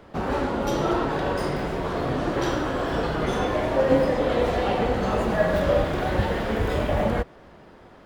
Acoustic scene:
crowded indoor